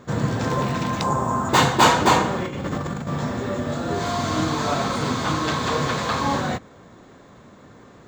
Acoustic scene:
cafe